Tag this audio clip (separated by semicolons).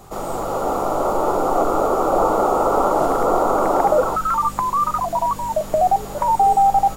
morse; Twente; tunning; radio; dare-28